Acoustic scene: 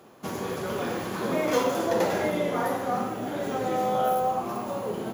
cafe